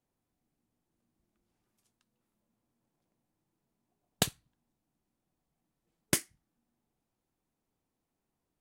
SLAP WOOD SMACK BODY
DESK, WOOD, SMACK